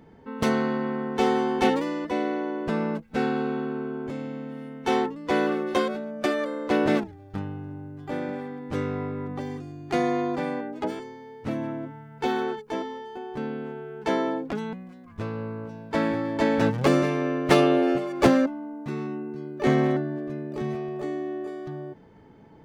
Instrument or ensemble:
acoustic guitar